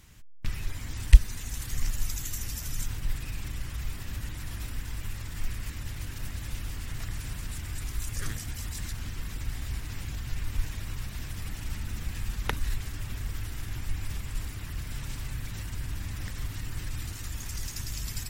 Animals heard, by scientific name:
Chorthippus biguttulus